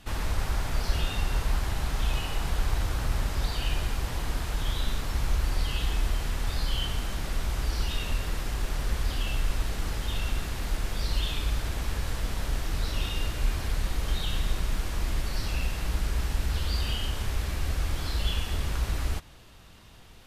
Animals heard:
Red-eyed Vireo